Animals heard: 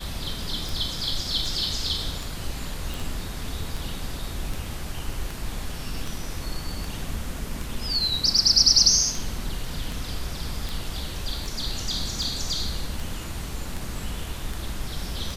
Black-throated Blue Warbler, Black-throated Green Warbler, Blackburnian Warbler, Ovenbird, Red-eyed Vireo